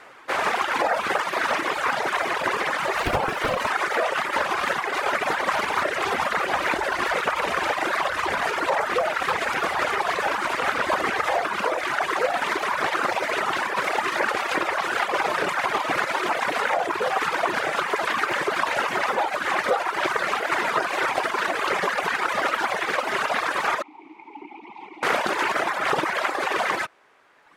Eight minutes of flowing water (close-up), with small dogs barking every now and then. The title of the sample 'acequia' is the Spanish word for a community operated waterway used for irrigation. Recorded at night near Carcabuey (Cordoba, S Spain) with a pair of Shure WL183 mics, Fel preamp, and Olympus LS10 recorder